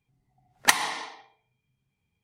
Metallic Bolt Lock 3
A metallic bolt being moved harshly
Close, Open, Slide, Lock, Bolt, Metallic